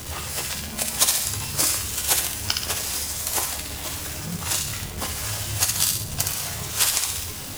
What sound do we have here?
Footsteps, Dry Leaves, A
Raw audio of footsteps through dry crunching leaves in a garden, with some background ambience including a passing airplane.
An example of how you might credit is by putting this in the description/credits: